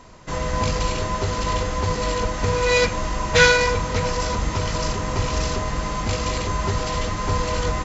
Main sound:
slide rail